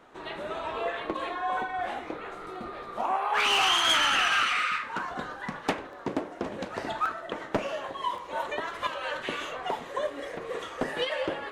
Haunted House Tour
A high quality stereo wave file recording of walking through a high end Haunted House with guests that REALLY scream! It was recorded using a Sony MD Recorder with a Sony ECM-MS907 Digital Microphone. This is a complete walkthough and is almost 10 min long! Girls have high pitched screams when jumped at. One of my favorite recordings!
fright, halloween, haunted, house, scary, scream, tour, walkthrough